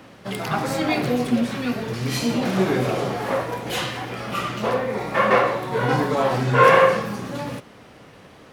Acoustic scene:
crowded indoor